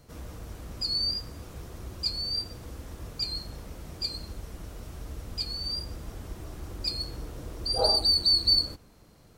bird at night 01
once, right outside of my bedroom window, in the middle of a night, a bird started making some fascinating sounds. this is one short recording of it. if You'd happen to know what bird is it, please share :)
barking, bird, chirps, dog, hi-pitch, night, short, singing, variety